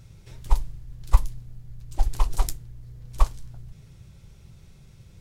audio de foley para animation lanzamiento
sfx, effect